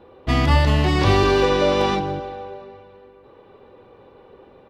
Level win
When you complete the level.
The sound is created with Reason 4.0 and m-audio midi controller, recorded with Reason 4.0. It is made in 16 dec. 2014 in Estonia.
victory, game